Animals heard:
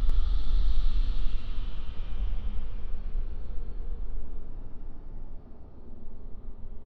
American Crow, Ovenbird, Red-eyed Vireo